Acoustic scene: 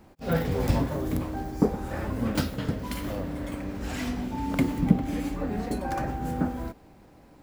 restaurant